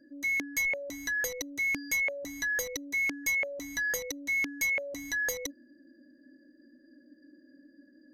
ambienta-soundtrack crystal KiQLess-089bpm
outtake from "Ambienta" soundtrack. 3 voices out of crystal vst